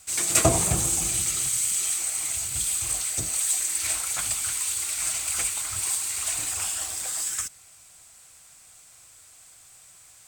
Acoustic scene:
kitchen